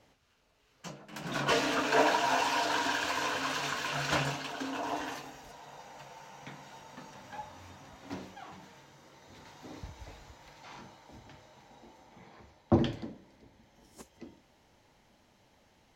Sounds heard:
door open close, toilet flushing